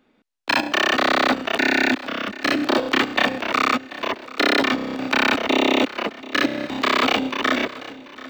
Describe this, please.
FX made in Ableton Live
glitch, crackling, fx